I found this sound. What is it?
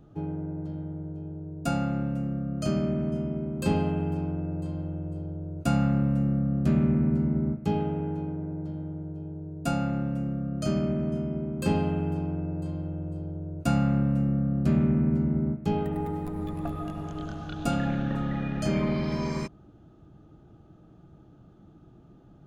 a gentle loopable acoustic guitar riff. Guitar only or with 4 bit pad or lsd waves for your enjoyment! As always you can use the whole riff or any part of it to do with as you please.
synth, lsd, gentle, soothing, pad, loopable, guitar, acoustic, riff, loop